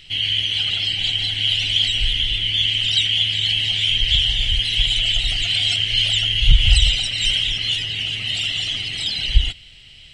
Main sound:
bird chirp